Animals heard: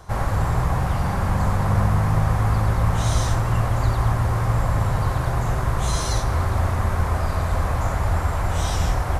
American Goldfinch, Gray Catbird